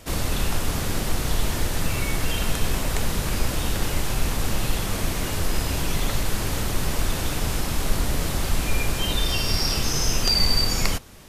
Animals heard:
American Robin, Black-throated Green Warbler, Hermit Thrush